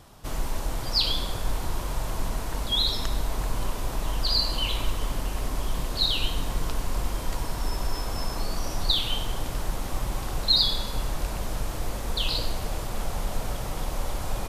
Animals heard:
American Robin, Black-throated Green Warbler, Blue-headed Vireo, Yellow-bellied Sapsucker